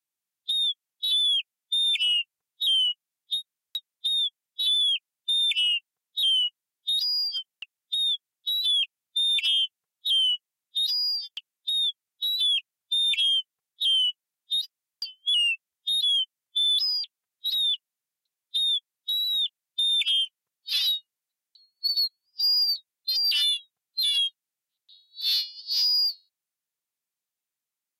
Third Bird Synth 03
Alien birds warbling.